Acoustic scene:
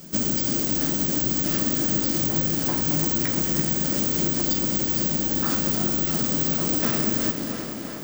restaurant